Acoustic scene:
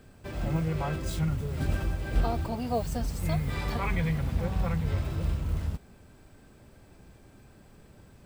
car